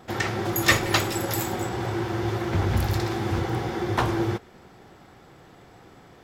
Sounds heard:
door open close, footsteps, keychain